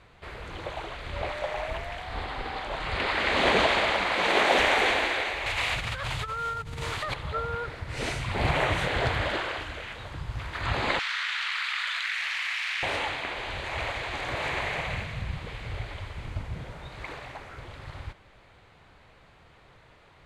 Beach near Oban
The sands of Ganavan are only a couple of miles north of Oban, apart from a stupid holiday housing scheme a great beach. It was just too windy to record and thanks Graeme for the sound affects :-) . OKM binaural microphones with A3 adapter into R-09HR recorder.